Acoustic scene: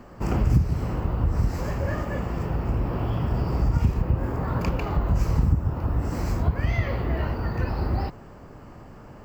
street